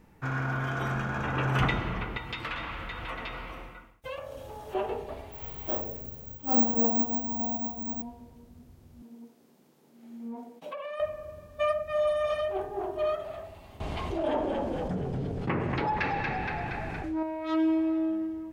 Ft Worden WA Doors Morphagene Reel
Morphagene reel based on field recordings of metals doors in Fort Worden State Park. Lots of screeching, reverberent clanging, but also some more mellow sounds that sound more like a bowed string.
Content is arranged as a Make Noise Morphagene reel, with each sound assigned to its own splice.
washington, makenoise, clang, mgreel, fort, metal, screech, field-recording, morphagene, door, fort-worden